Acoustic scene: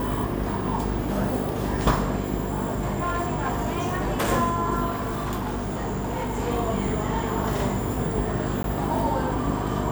cafe